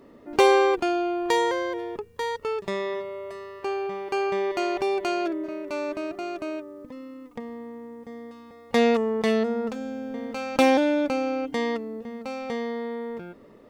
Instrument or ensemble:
acoustic guitar